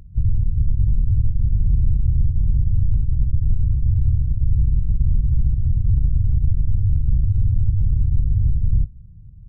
This kind of noise generates sinusoidally interpolated random values at a certain frequency. In this example the frequency is 200Hz.The algorithm for this noise was created two years ago by myself in C++, as an imitation of noise generators in SuperCollider 2.